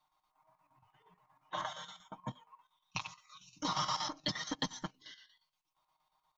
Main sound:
cough